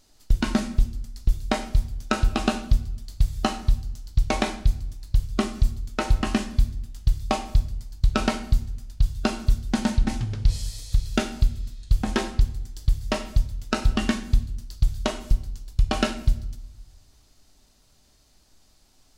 Jerusalema 124 bpm - Drum set
This is my drum set recording to the song Jerusalema by Master KG.
124bpm, drums, jerusalema, mix, song